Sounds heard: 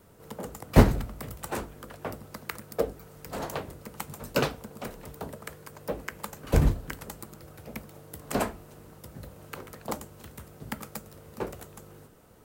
footsteps, keyboard typing, window open close